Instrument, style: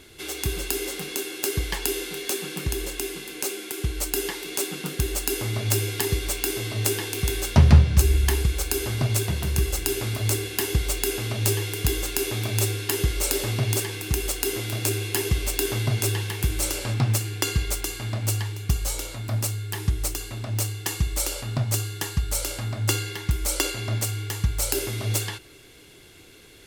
drum kit, afrocuban